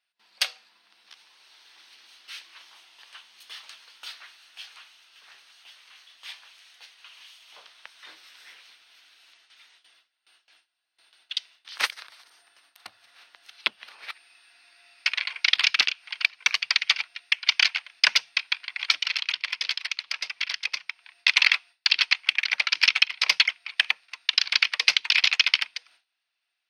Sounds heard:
footsteps, keyboard typing, light switch